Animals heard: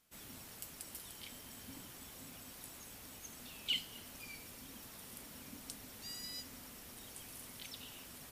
Fork-tailed Drongo, Gray-backed Camaroptera